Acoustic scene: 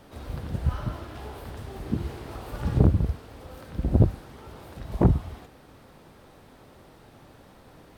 subway station